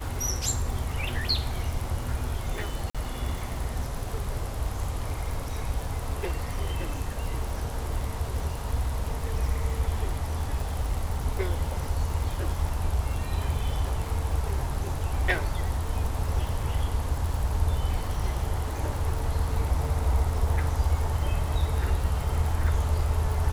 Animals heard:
Gray Catbird, Wood Thrush